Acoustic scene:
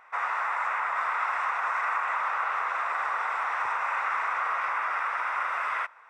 street